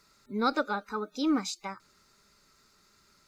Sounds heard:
female speech and woman speaking, speech, human voice